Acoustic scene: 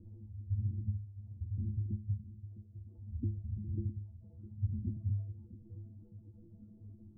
residential area